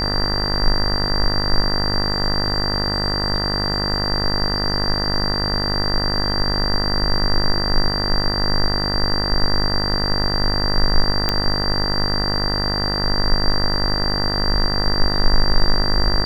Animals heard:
Blue Jay, Golden-crowned Kinglet, Yellow-rumped Warbler